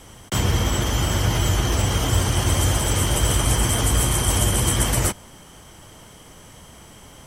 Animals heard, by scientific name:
Microcentrum rhombifolium